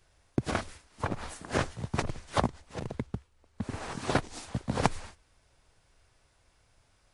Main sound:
footsteps